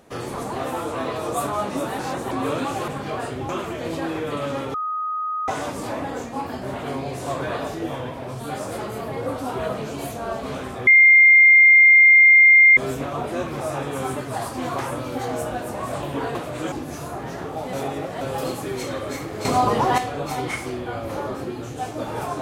Ambiance Bar People Loop Stereo
Ambiance (loop) of a bar in a city.
Gears: Tascam DR-05
ambiance, atmosphere, background, bar, city, field-recording, loop, people, talking